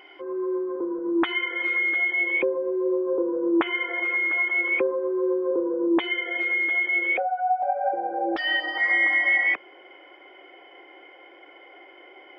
Scary Warehouse
A Scary Ware-House Type sound recorded at 101bom.
loud, strings